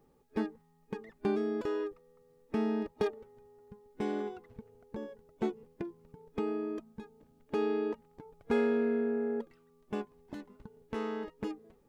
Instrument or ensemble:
acoustic guitar